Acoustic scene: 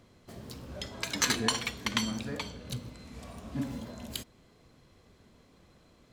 restaurant